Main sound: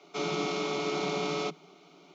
pump